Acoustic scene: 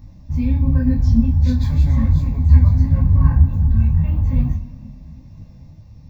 car